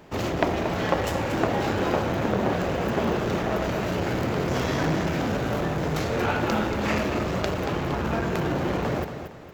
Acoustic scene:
crowded indoor